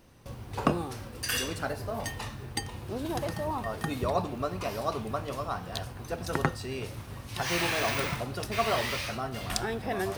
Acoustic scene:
restaurant